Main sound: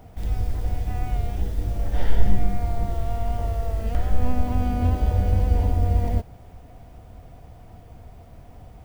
mosquito